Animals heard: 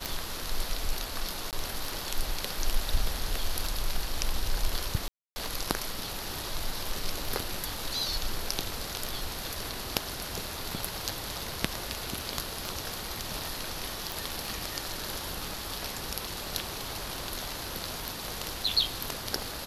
Eurasian Skylark, Hawaii Amakihi